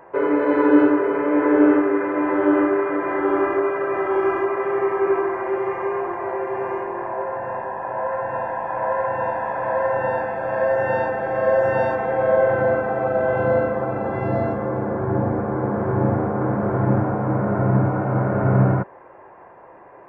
Someones in your house
Experimenting with delay and pitch with piano.
horror, creepy, sound, ambiance, piano, noise